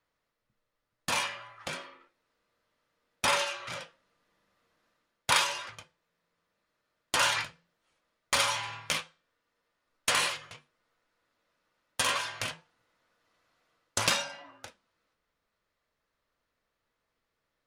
Dropped Metal Sheet
Metal sheet hitting floor and bouncing a little. Actually used a cookie sheet and hit it with skillet.